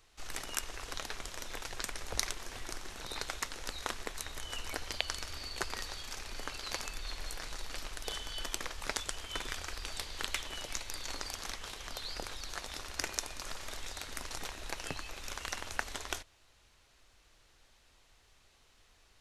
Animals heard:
Apapane, Iiwi